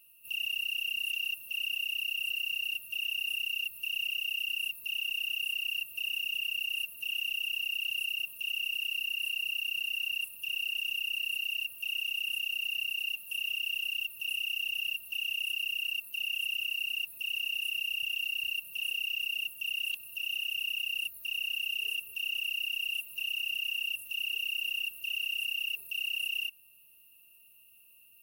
AMB-soir été,grillonRapproché
Close-up recording of a cricket, summer evening, Bourgogne
ambience, cricket, fiel, field-recording, grillon, nature, summer